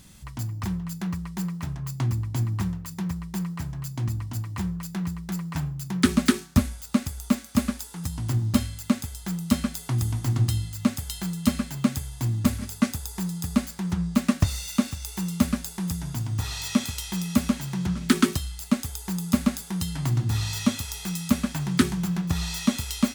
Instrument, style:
drum kit, latin